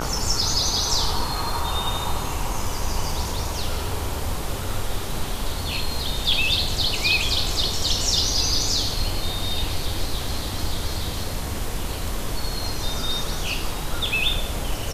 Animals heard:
American Crow, Black-and-white Warbler, Black-capped Chickadee, Chestnut-sided Warbler, Ovenbird, Scarlet Tanager